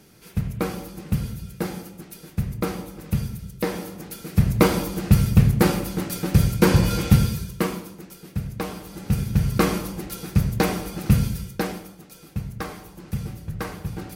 live groove big room drums
8 Bars of big live room drums with a groove shaker.
8-bars, big-room, drums, funky-drummer, groove